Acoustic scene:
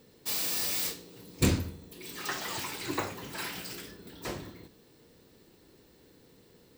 kitchen